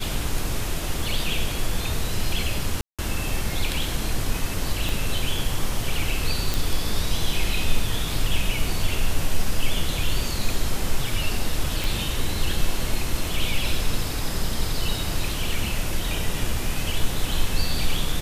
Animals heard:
Eastern Wood pewee, Pine Warbler, Red-eyed Vireo, Wood Thrush